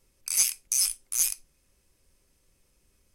ratchet socket wrench tool
3 quick turns on a ratchet.
Recorded on a Zoom H5.
click, clicking, gear, ratcheting, socket, wrench